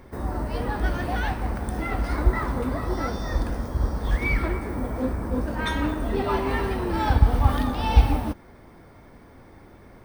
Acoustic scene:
park